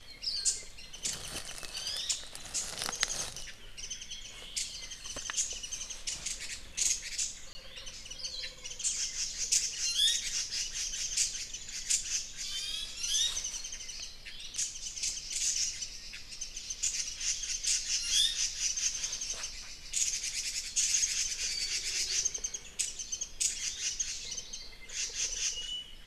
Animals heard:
Hawaii Akepa, Iiwi, Red-billed Leiothrix, Warbling White-eye